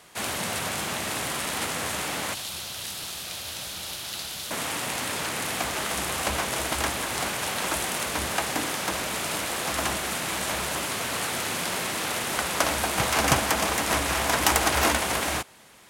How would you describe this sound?
storm, rain on windowsill, thunder